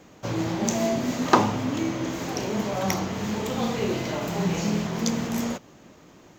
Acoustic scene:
restaurant